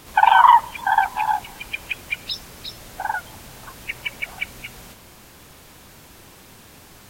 Grullas :: Cranes
El paso de bandadas de grullas en el río Tiétar al comienzo del invierno, cerca de Buenaventura.
The pass of flocks of cranes on the Tietar River early winter, near Buenaventura.
Grabado/recorded 15/12/2014
animales, animals, aves, birds, Buenaventura, common-crane, grulla-comun, naturaleza, nature